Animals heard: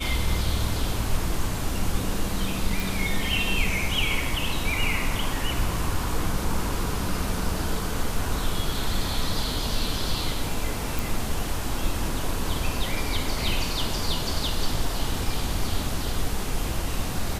Ovenbird, Rose-breasted Grosbeak, Veery, Wood Thrush